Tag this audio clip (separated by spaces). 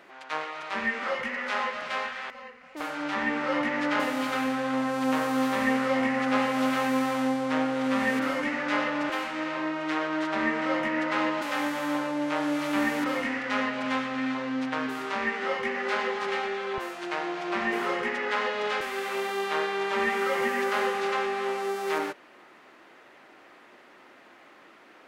electro loop triphop trip hop voice